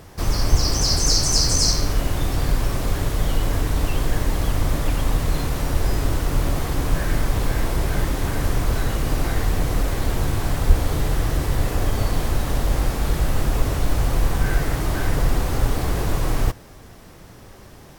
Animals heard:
American Crow, American Robin, Hermit Thrush, Ovenbird